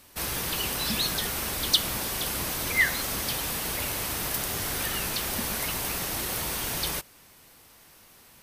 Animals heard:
African Black-headed Oriole